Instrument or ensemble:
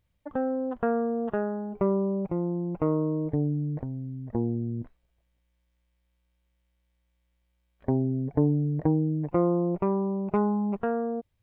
electric guitar